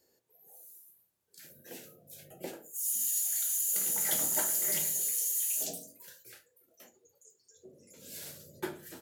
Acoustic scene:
restroom